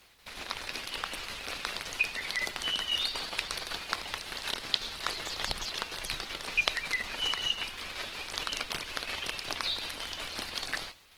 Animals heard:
Iiwi